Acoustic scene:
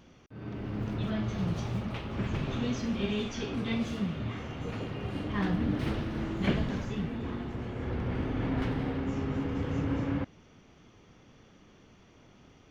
bus